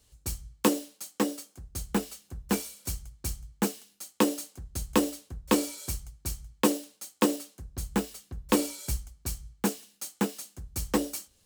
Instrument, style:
drum kit, funk